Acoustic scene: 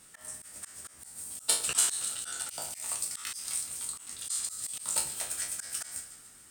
restroom